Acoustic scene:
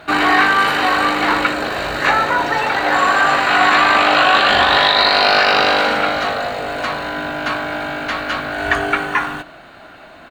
cafe